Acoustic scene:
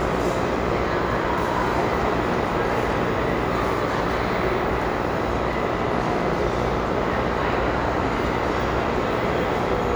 crowded indoor